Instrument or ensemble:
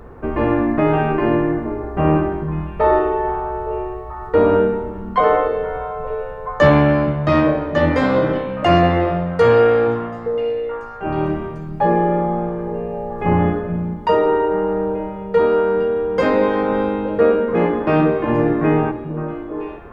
solo piano